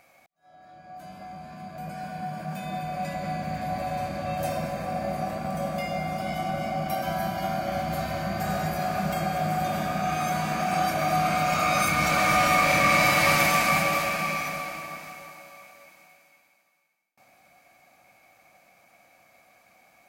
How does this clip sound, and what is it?
Scary Hits & Risers 004
scary, freaky, sounddesign, movie, riser, sound, fx, hit, hollywood, effect, cluster, soundeffect, horror